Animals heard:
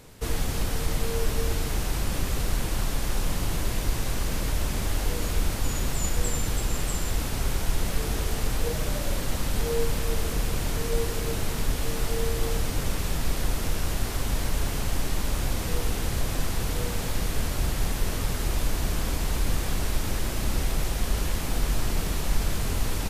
Golden-crowned Kinglet, Mourning Dove